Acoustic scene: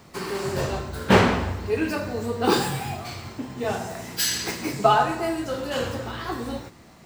cafe